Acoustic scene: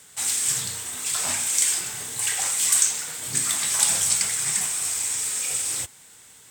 restroom